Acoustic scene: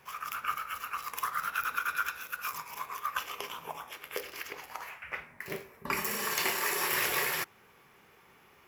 restroom